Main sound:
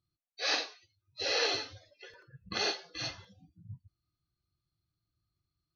sniff